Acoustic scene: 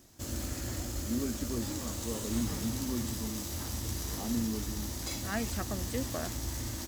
restaurant